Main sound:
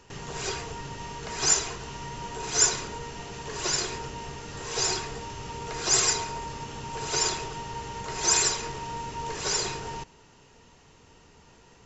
slide rail